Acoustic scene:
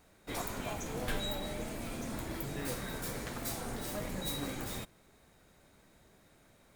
subway station